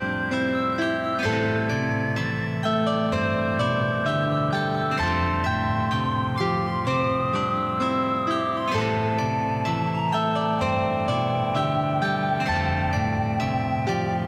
Loop 2- Valley of Moons
A Loop created from my piece-